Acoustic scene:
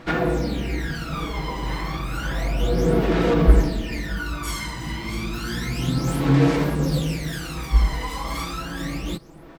cafe